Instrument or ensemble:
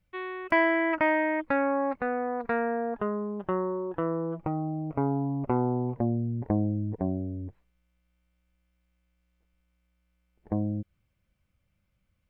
electric guitar